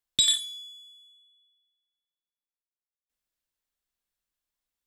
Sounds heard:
tools